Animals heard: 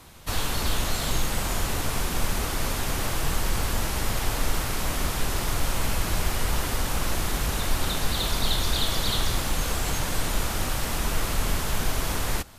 Blackburnian Warbler, Ovenbird